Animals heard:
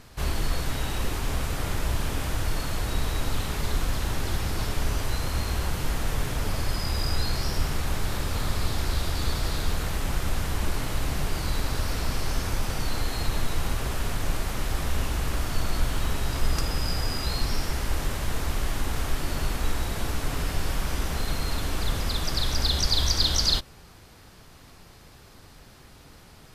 Black-capped Chickadee, Black-throated Blue Warbler, Black-throated Green Warbler, Ovenbird